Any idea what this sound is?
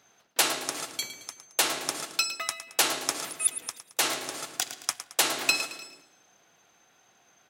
Experimental percussive loop 22092016 100BPM
Small loop I threw together using some sounds I recorded recently.
Processed and sequenced in Native Instruments Maschine.
100bpm, experiment, experimental, loop, looping, percussion, percussive, processed, recordings, rhythm, samples, sequence